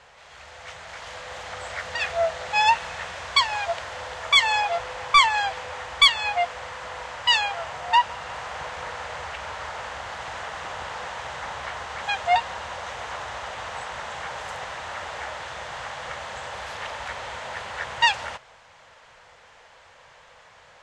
I recorded a black swan trumpeting along Turtle Creek in Dallas, Texas on December 29, 2019. The recording was made with my Galaxy 8 Android phone.